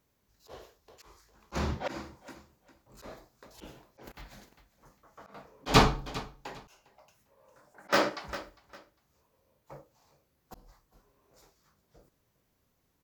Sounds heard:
door open close, footsteps